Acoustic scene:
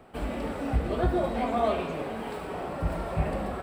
subway station